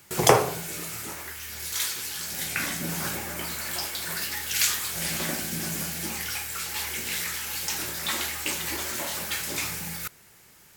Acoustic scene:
restroom